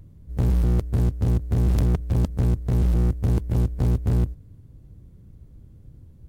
a basic low glitch rhythm/melody from a circuit bent tape recorder